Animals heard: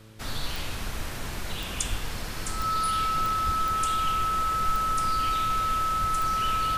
Eastern Chipmunk, Pine Warbler, Red-eyed Vireo